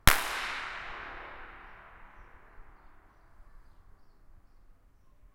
clap at saltdean tunnel 7
Clapping in echoey spots to map the reverb. This means you can use it make your own convolution reverbs